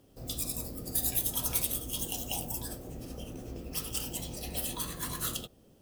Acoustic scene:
restroom